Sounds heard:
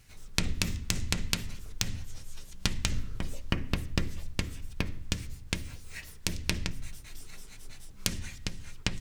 writing, domestic sounds and home sounds